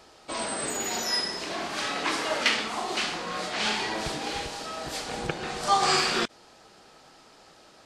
washington americanhistory oldgloryin
Inside the Star Spangled Banner exhibit at the American History Museum on the National Mall in Washington DC recorded with DS-40 and edited in Wavosaur.
field-recording, museum, road-trip, summer, travel, vacation, washington-dc